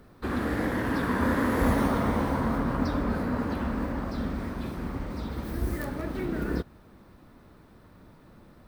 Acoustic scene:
residential area